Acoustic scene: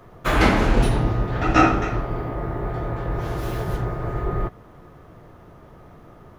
elevator